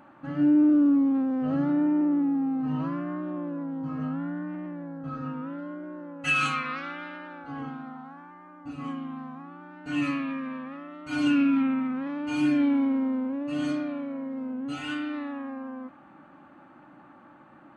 Making weird sounds on a modular synthesizer.
analog, electronic, modular, noise, synth, synthesizer, synth-library, weird